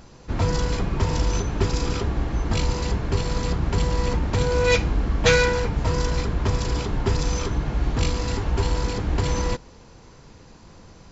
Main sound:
slide rail